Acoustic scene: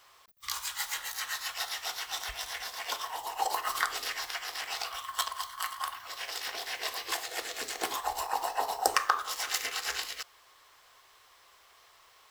restroom